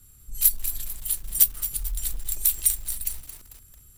campanilla puerta
little bell on the door to anounce a new customer
door, bell, ding